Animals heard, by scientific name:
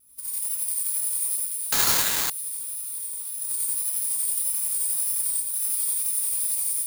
Tettigonia viridissima